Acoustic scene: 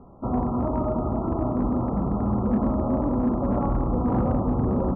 cafe